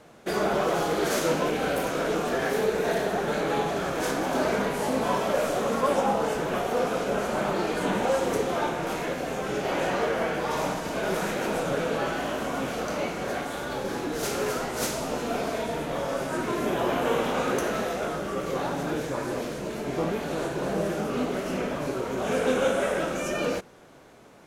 Busy airport lobby, language neutral, Canada.
localization-ambience, airport